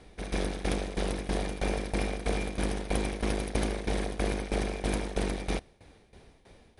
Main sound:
chainsaw